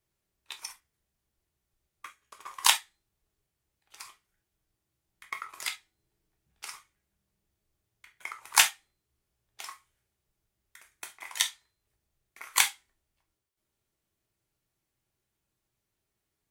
Handgun / Pistol Removing Mag and Inserting Mag Foley
Various attempts at removing an empty magazine and inserting an empty magazine into a pistol. Little room echo due to issues, sorry about that.
RECORDED USING THE ZOOM H5 FOUR-TRACK PORTABLE RECORDER
EDITED USING AUDACITY